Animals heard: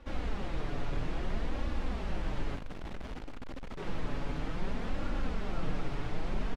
American Crow